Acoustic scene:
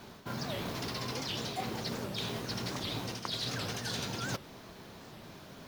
park